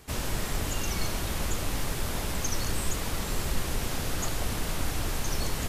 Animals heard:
Hermit Thrush